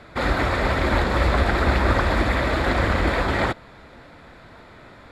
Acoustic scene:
park